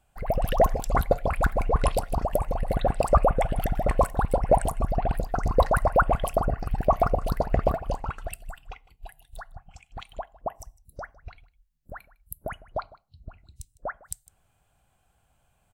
water bubbles in bottle
Submerging a plastic water bottle into some water. Lots of bubbling.